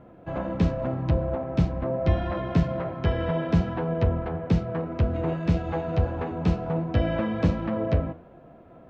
Tecno pop base and guitar 2.
Synths:Ableton live,Silenth1,Kontakt.
rhythm, track, electric, original, synth-bass, pop, metal, loop, clean, chord, Tecno, quantized